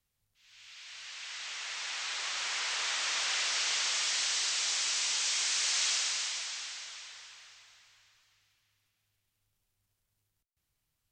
bending a rain stick over